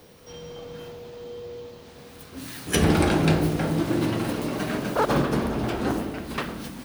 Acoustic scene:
elevator